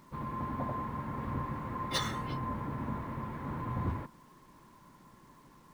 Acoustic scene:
car